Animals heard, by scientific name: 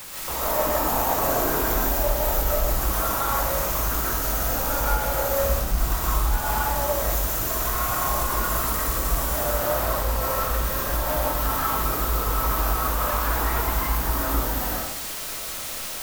Omocestus viridulus